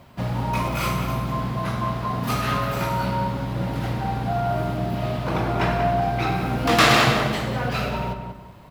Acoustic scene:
crowded indoor